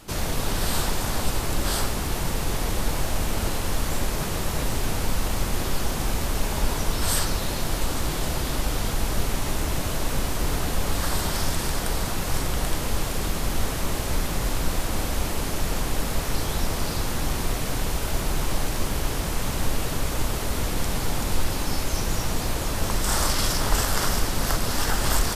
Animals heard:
American Redstart, Magnolia Warbler